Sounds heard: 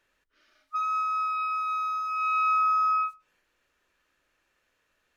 wind instrument and woodwind instrument, musical instrument, music